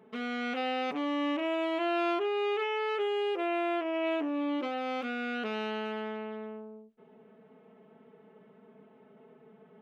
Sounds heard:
wind instrument and woodwind instrument, musical instrument, music